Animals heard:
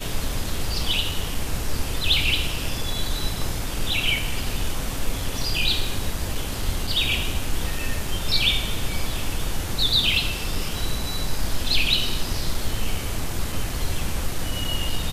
Black-throated Green Warbler, Hermit Thrush, Ovenbird, Red-eyed Vireo